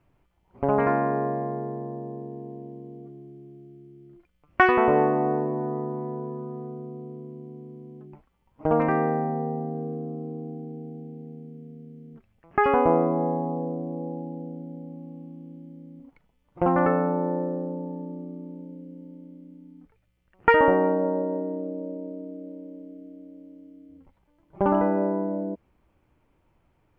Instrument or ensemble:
electric guitar